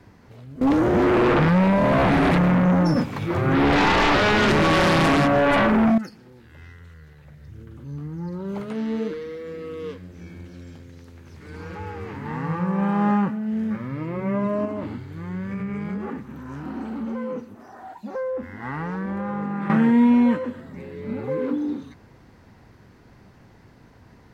Amb cow dogs cowboy gaucho ST
Herd of cows, with gauchos cowboys whistling and dogs barking.
cowboys, cows, dogs, herd